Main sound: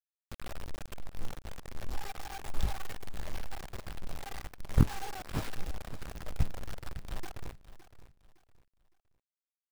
mosquito